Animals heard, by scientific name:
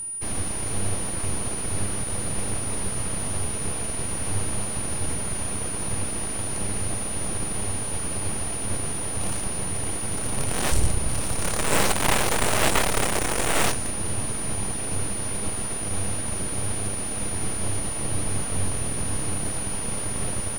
Chorthippus acroleucus